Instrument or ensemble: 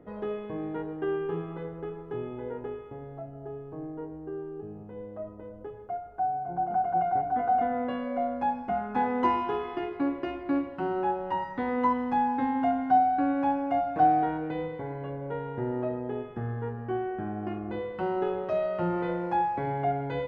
solo piano